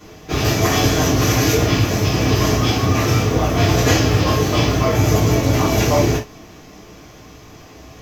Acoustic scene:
crowded indoor